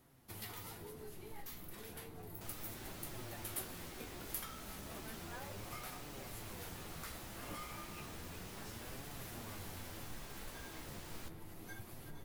It's a recording about Tesco.